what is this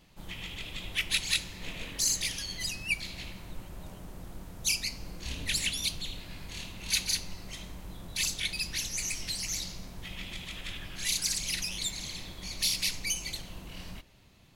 birds from poland citi in the morning - szczecin